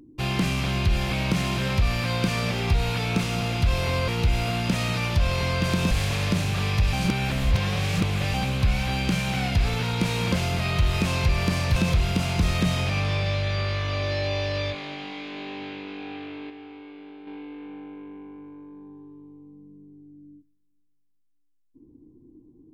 Rock Music
Genre: Rock
I'm using FL Studio on this one with some free VST and didn't expect to be awesome lol.